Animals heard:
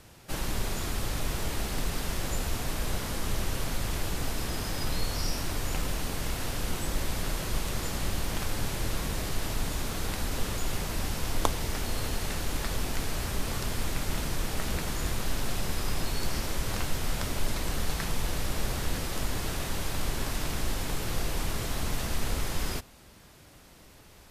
Black-throated Green Warbler